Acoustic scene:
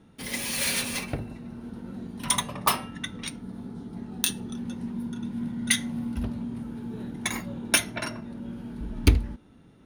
kitchen